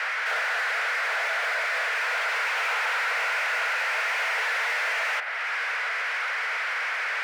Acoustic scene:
street